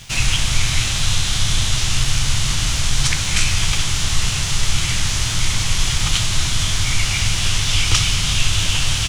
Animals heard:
Black-capped Chickadee, Ovenbird, Pine Warbler, Red-eyed Vireo